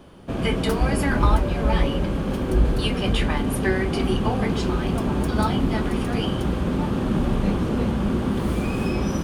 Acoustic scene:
subway